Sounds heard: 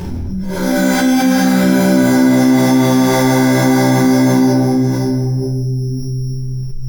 bowed string instrument, musical instrument, music